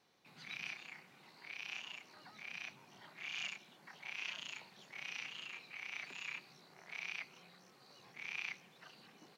20060426.lobo.dusk.frogs
frogs croaking in the marshes, at dusk. Sennheiser ME62 into iRiver H120 / ranas croando en las marismas, al anochecer
birds, field-recording, frogs, insects, marshes, nature, pond, spring